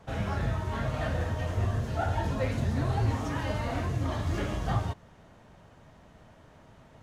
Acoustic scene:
restaurant